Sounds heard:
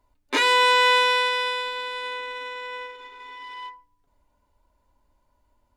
bowed string instrument, musical instrument, music